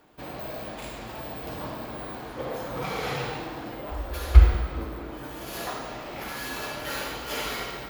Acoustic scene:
cafe